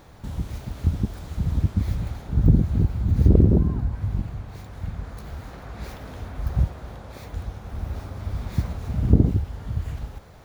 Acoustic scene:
residential area